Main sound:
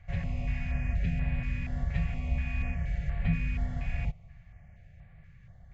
slide rail